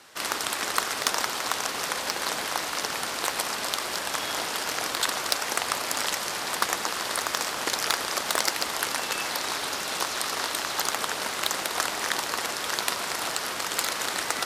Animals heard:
Hermit Thrush